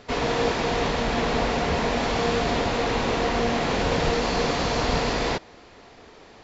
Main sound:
fan